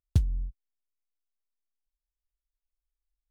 kick atomize 01
kick drum we made in fl studio on the BassDrum module. we're actually new to this module and its one of the best we've ever used to create specifically kick drums.